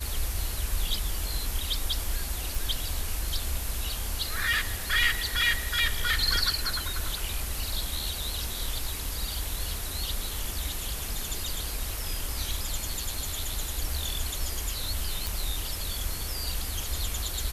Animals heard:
Erckel's Francolin, Eurasian Skylark, House Finch, Warbling White-eye